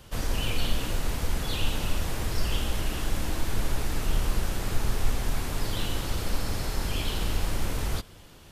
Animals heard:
Pine Warbler, Red-eyed Vireo